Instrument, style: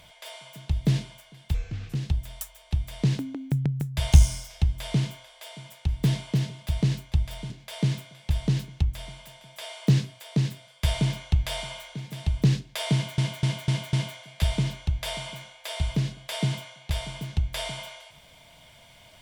drum kit, funk